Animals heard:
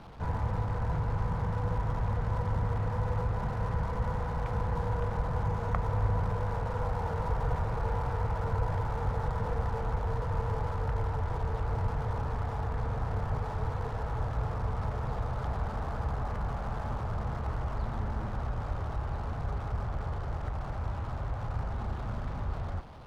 American Goldfinch, Blue-winged Warbler